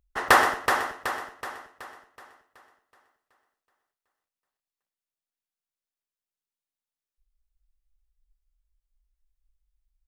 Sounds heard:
clapping, hands